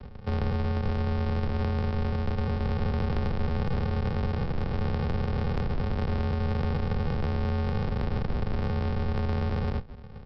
Machine Hum Dirty
The sound of a machine humming as a background sound. This version is not processed with EQ resulting in a more 'gritty' and 'dirty' sound.
dirty, fridge, hum, machine, refrigerator